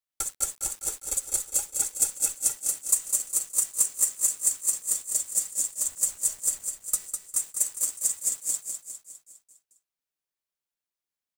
Kitchen Whisk Bowl-01
This recording is from a range of SFX I recorded for a piece of music I composed using only stuff that I found in my kitchen.
Recorded using a Roland R-26 portable recorder.
Cooking, Indoors, Percussion, Foley, House, Household, Kitchen, Home